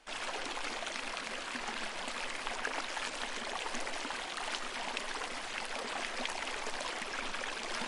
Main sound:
stream or river